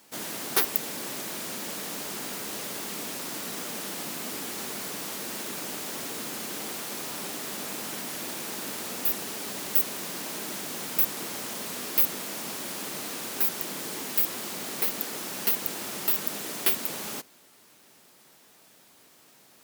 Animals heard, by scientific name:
Isophya pyrenaea